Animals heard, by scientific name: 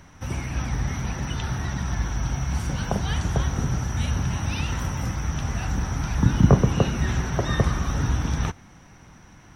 Eunemobius carolinus